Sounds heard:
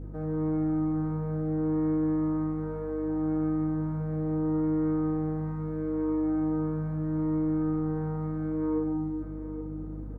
organ, keyboard (musical), musical instrument, music